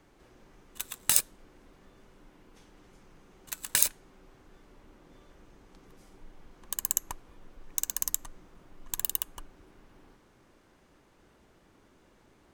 Shooting and winding a Robot Star II Recorder camera. This is a very small camera from the 1950's. There is some background noise from the store where this was recorded.